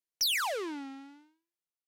EH CRASH DRUM49
electro harmonix crash drum
drum, electro, crash, harmonix